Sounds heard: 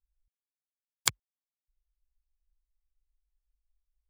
finger snapping, hands